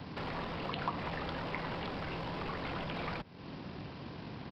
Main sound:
pump